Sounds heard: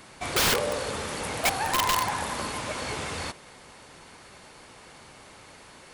bird, wild animals, animal